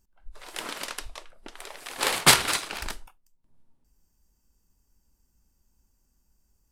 Grocery Drop
crinkling of paper grocery bag then dropping groceries
paper, groceries, bag, grocery